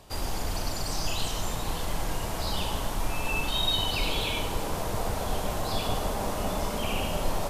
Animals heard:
Black-throated Blue Warbler, Black-throated Green Warbler, Blackburnian Warbler, Hermit Thrush, Red-eyed Vireo